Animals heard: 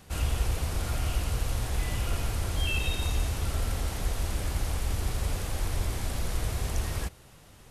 Wood Thrush